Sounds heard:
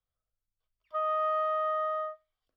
wind instrument and woodwind instrument, musical instrument, music